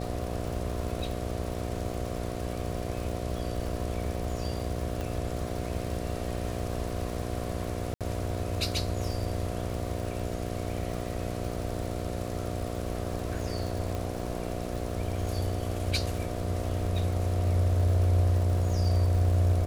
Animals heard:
American Robin, Red-winged Blackbird